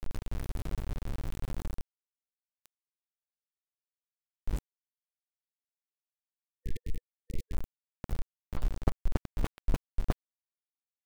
2017 03 20 INDUSTRIAL SPRING IR SESSION IMPROVED
Third recording of industrial springs. This time I build a pretty decent pickup for them and recorded through a better preamp
ir, reverb, shot, spring, ring, steel, iron, metal, industrial, impulse, response, convolution, fx, bell